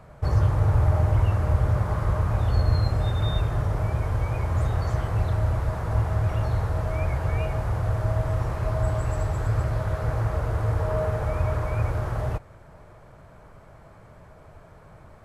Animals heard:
Black-capped Chickadee, Gray Catbird, Tufted Titmouse